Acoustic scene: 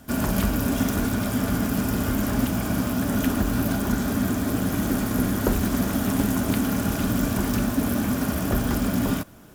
kitchen